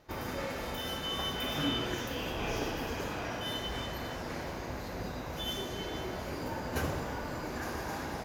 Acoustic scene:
subway station